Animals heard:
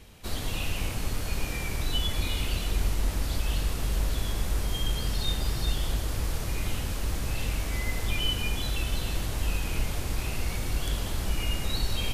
American Robin, Black-throated Green Warbler, Blue-headed Vireo, Hermit Thrush